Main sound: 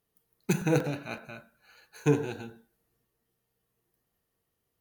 laughter